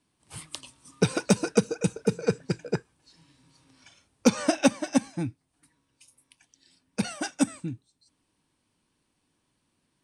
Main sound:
cough